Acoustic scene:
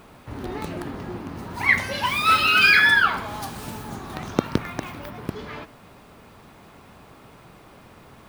park